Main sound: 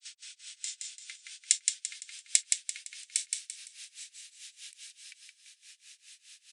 valve